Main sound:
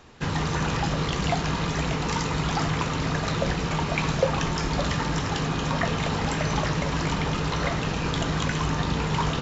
pump